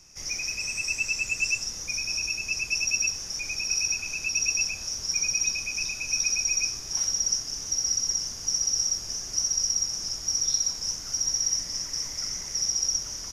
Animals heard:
Thrush-like Wren